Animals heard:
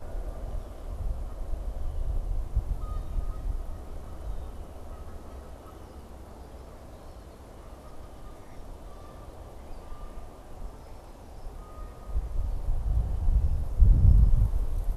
Canada Goose